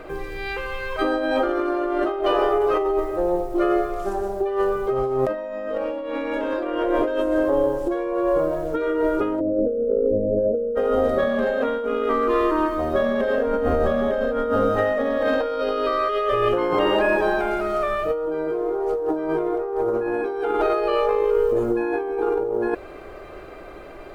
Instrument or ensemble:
wind octet